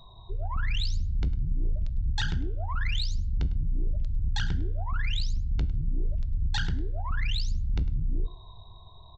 8bit110bpm-09
The 8 Bit Gamer collection is a fun chip tune like collection of comptuer generated sound organized into loops
atari, com, Bit, loop, 8, game